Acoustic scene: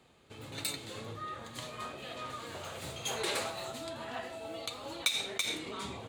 restaurant